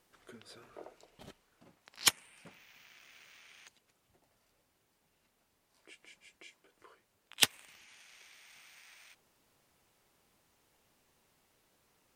Fumigene maison
A home made smoke recorded on DAT (Tascam DAP-1) with a Sennheiser ME66 by G de Courtivron.